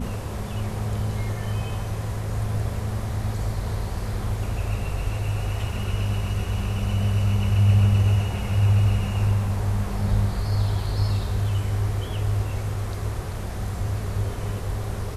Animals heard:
American Robin, Common Yellowthroat, Northern Flicker, Wood Thrush